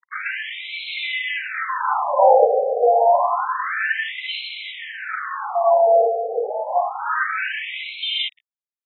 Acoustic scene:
cafe